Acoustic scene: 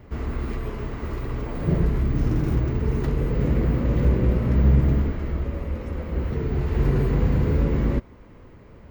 bus